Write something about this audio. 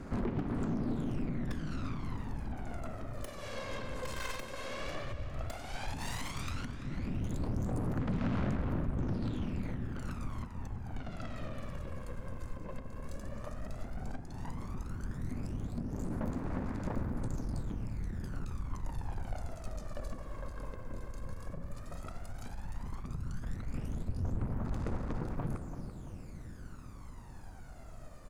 Warning: careful when listening, it gets loud!
July 4th. Recorded in the Midwest USA, where we adore our explosives. The omnis on my humble DR-05 did a pretty good job capturing the sheer depth of zillions of people blowing stuff up together :-).
You’ll hear: people having a party in the distance, a bonfire crackling on the right, a distant train blowing its whistle, and of course a lot of explosions. A couple of the big bangs clipped, but unsurprisingly, it made no audible difference.
It really wakes up when you apply some EQ to your liking. But I left it as is for everybody.